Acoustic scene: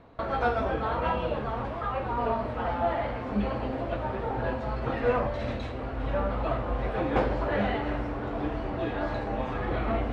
cafe